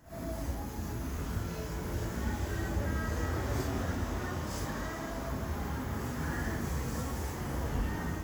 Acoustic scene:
street